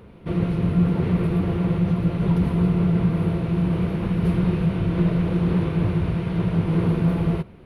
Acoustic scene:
subway